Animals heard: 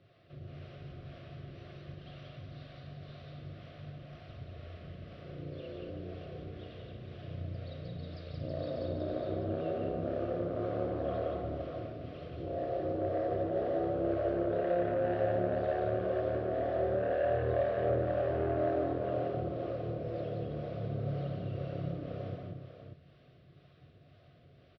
Ovenbird, Red-eyed Vireo